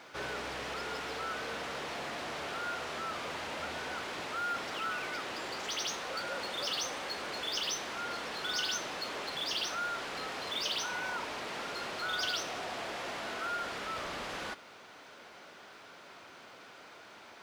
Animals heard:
Cabanis's Wren, Laughing Falcon